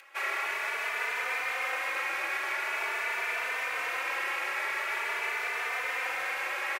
This sample is part of the "Space Drone 3" sample pack. 1minute of pure ambient space drone. Another dense industrial atmospheric drone.
ambient, soundscape, space, reaktor, drone